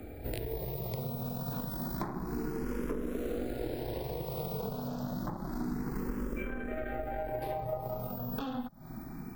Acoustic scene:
elevator